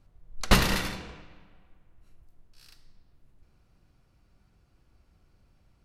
Prison Locks and Doors 2 Door slam
From a set of sounds I recorded at the abandoned derelict Shoreditch Police Station in London.
Recorded with a Zoom H1
Recorded in Summer 2011 by Robert Thomas
doors, latch, lock, locks, London, Police, Prison, scrape, Shoreditch, squeal, Station